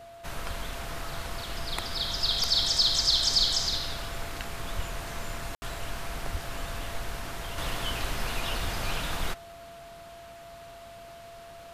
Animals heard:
American Robin, Blackburnian Warbler, Ovenbird